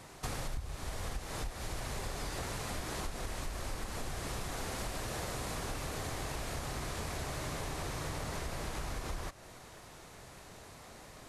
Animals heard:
Red-winged Blackbird